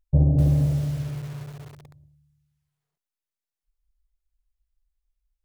11 virus METALTANK
Exotic Electronic Percussion 5
electronic, exotic, percussion